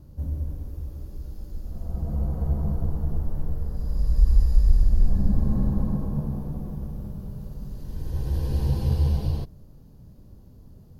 Tense creepy atmosphere - underground
Tense and creepy atmosphere in an cave like environment with a recurring breathing that gets each time more intense.
Atmosphere, Creepy, Horror, Spooky, Tense, Underground